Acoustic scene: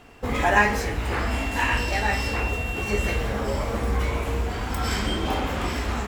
restaurant